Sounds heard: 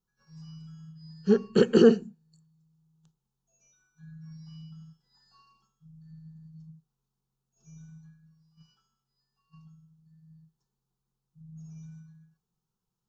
keyboard typing, phone ringing